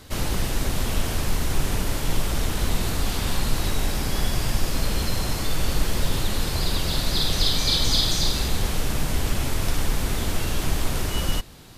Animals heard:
Hermit Thrush, Ovenbird, Red-eyed Vireo, Winter Wren